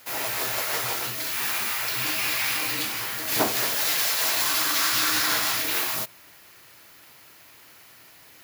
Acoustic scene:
restroom